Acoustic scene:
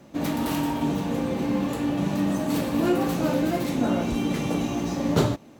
cafe